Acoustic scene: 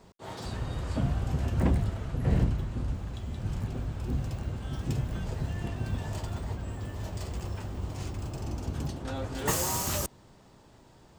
bus